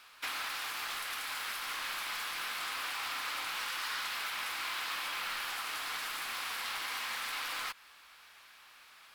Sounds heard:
bathtub (filling or washing), domestic sounds and home sounds